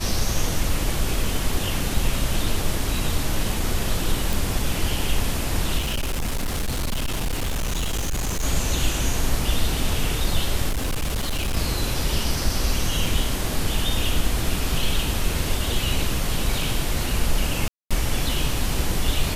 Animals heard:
Black-and-white Warbler, Black-throated Blue Warbler, Red-eyed Vireo